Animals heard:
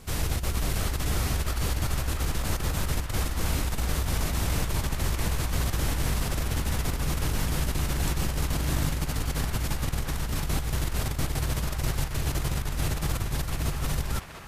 American Crow